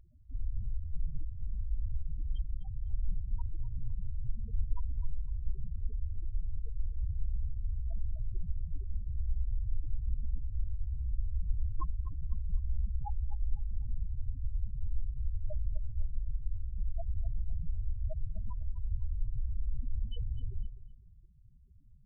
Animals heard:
Ovenbird, Unknown, Wood Thrush